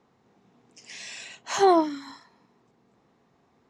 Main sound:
sigh